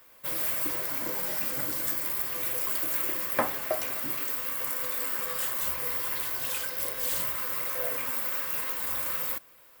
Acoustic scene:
restroom